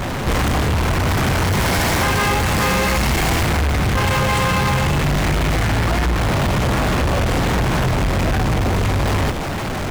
traffic heavy throaty busy intersection old cars pass and music Havana, Cuba 2008